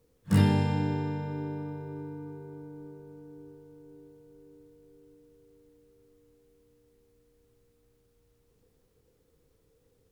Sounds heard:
strum, guitar, plucked string instrument, musical instrument, music